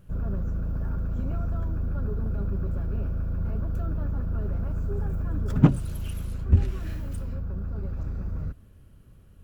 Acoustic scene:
car